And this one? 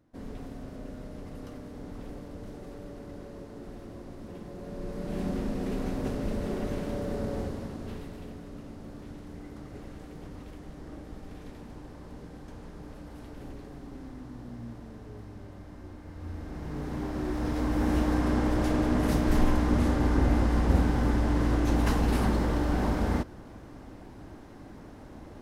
My evening trip in an old trolleybus.
amdient, traffic, city